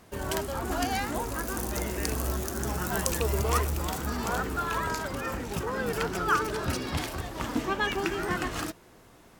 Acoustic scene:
park